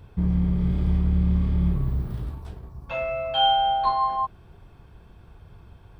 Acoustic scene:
elevator